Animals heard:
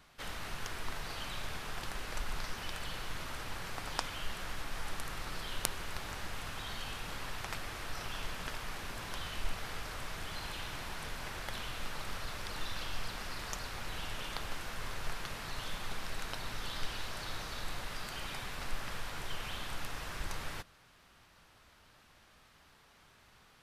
Ovenbird, Red-eyed Vireo